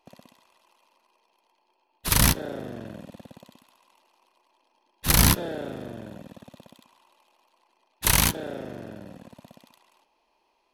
Fuji f7vh pneumatic angle grinder started four times.